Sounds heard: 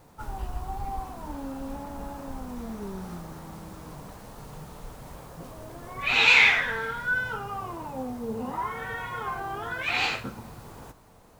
hiss, cat, domestic animals and pets, animal